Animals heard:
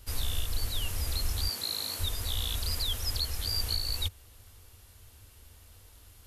Eurasian Skylark